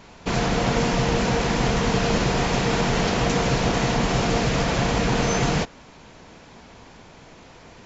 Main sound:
fan